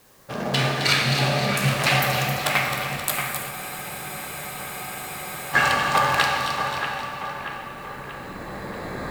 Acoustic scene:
restroom